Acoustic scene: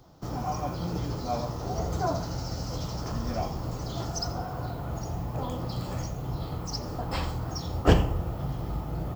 residential area